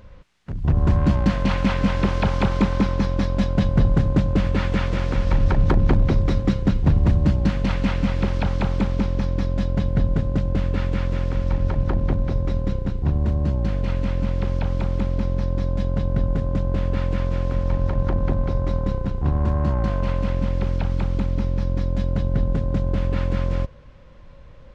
Wax Track: Industrial IDM Score Music
90s, warp records-esque industrial film score, for free use in videos, podcasts, commercials in more.